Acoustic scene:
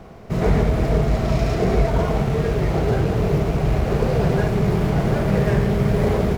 subway